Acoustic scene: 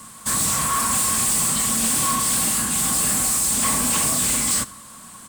kitchen